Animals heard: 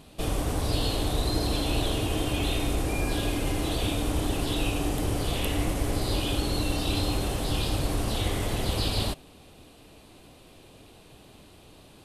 Eastern Wood-Pewee, Red-eyed Vireo